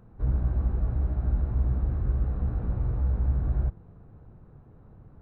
Low frequency machine drone
bass, drone, machine